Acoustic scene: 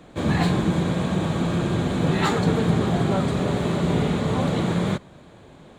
subway